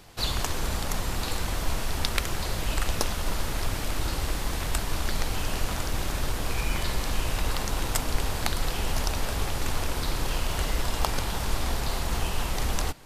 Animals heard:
Blackburnian Warbler, Ovenbird, Scarlet Tanager